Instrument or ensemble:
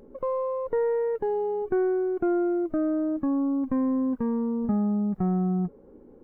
electric guitar